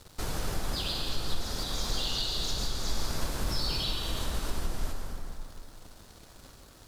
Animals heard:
Ovenbird, Red-eyed Vireo